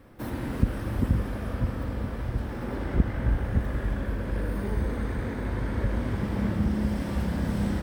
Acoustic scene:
street